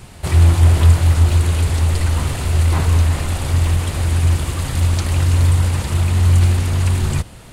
Waterfall from wastewater pipe on the riverside near Leningradsky bridge.
Recorded 2012-10-13.
XT-stereo